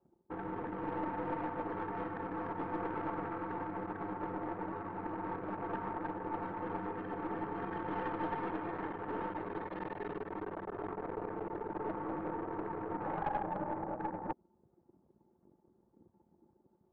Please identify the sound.
This is not a record. It's faked. I had some four old sound clips, none of them very good. But after mixing them together, the result isn't too bad. You get a sence of realism by all noises that follow an elderly freight train. No star, I know, but I'm sure someone will download because of the slamming, banging, rambling ...
freight, diesel, heavy, train, railway